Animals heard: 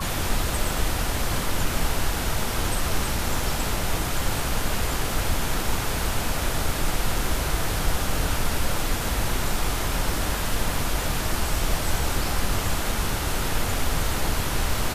Golden-crowned Kinglet